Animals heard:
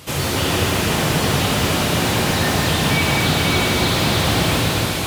Hermit Thrush, Ovenbird, Red-eyed Vireo, Scarlet Tanager